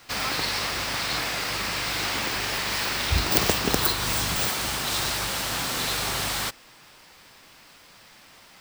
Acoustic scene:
park